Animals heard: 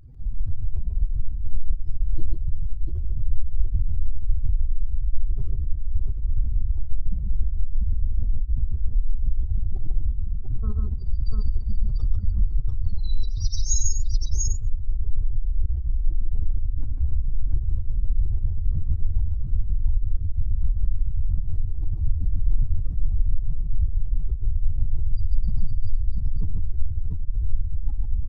Black-throated Blue Warbler, Yellow-rumped Warbler